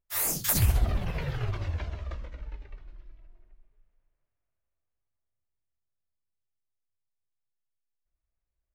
Plasma cannon shot 1-1(3lrs,mltprcssng)
The sound of a sci-fi plasma cannon shot. Enjoy it. If it does not bother you, share links to your work where this sound was used.